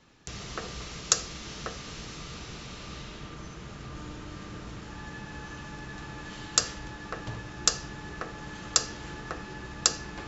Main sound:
valve